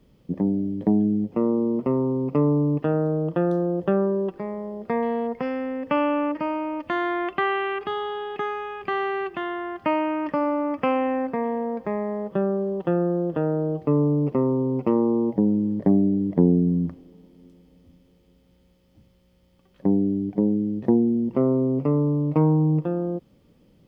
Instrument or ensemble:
electric guitar